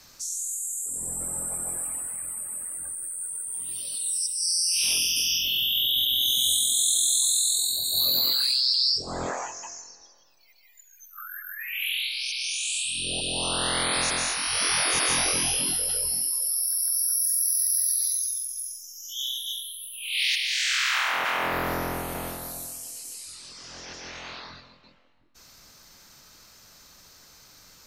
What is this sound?
Fun with Bitmaps & Waves! Sweet little program that converts bitmap photos into sound! Added some reverb and stereo effects in Ableton.